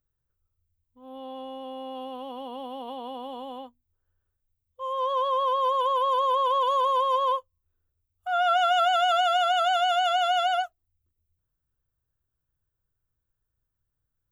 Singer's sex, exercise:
female, long tones